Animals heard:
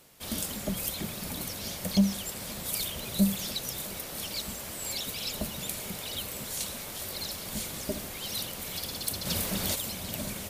Mariqua Sunbird